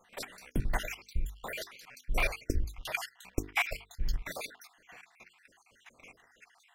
duppyD+B03 170bpm
Drum n Bass style heavyweight beat with squelchy synth snare and a thin synth bed